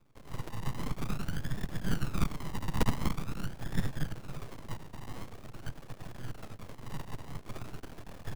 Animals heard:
Hawaii Amakihi